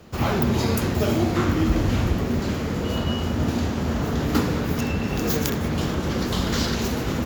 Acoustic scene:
subway station